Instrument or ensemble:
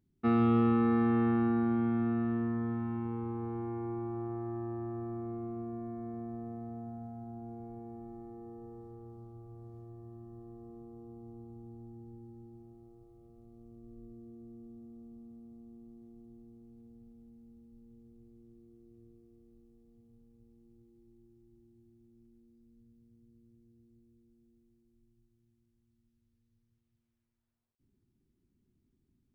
grand piano